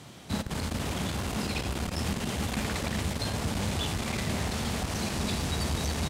lake 1 3ch
Birds on small lake in the city. Flapping of wings. Cawing birds. Noise of leaves. Rumble of city in the background.
Recorded: 16-06-2013.
XY-stereo + central channel variant.
Tascam DR-40 internal mic + Pro Audio TM-60
It isn't 2.1 sound! It's stereo + central channel which recorded by super-directional microphone.
See also:
field-recording, ambient, Russia, background, noise, ambience, atmosphere, rumble, lake, background-sound, wings